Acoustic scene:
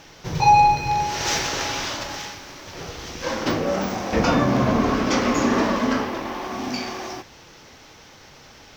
elevator